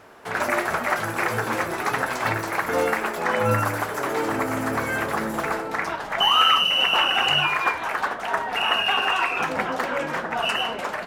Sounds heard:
applause, human group actions